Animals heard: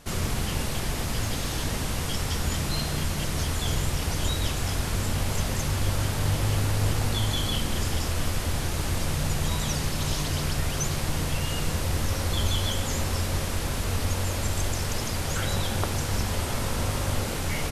Yellow-throated Euphonia